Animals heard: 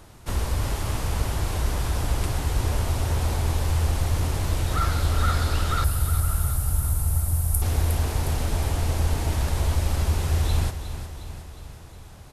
American Crow, Gray Catbird